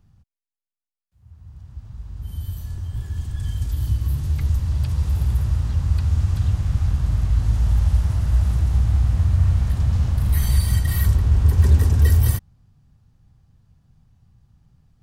Tram sound brakes
Sound of tram on the turn. Brakes squeals.
brakes, train, tram, tramway, transport